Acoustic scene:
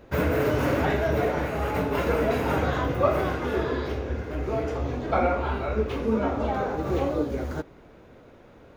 restaurant